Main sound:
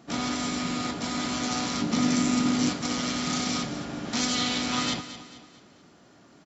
slide rail